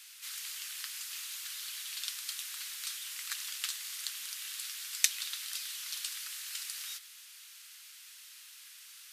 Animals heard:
Chestnut-sided Warbler